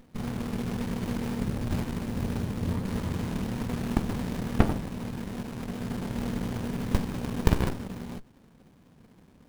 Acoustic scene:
kitchen